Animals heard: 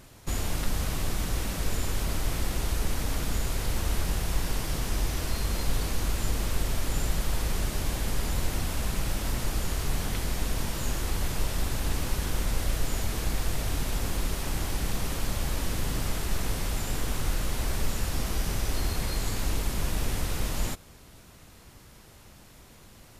Black-throated Green Warbler, Golden-crowned Kinglet